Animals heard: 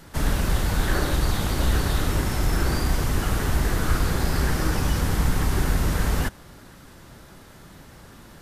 Black-throated Green Warbler, Northern Parula, Ovenbird